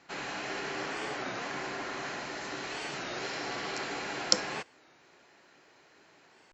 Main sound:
valve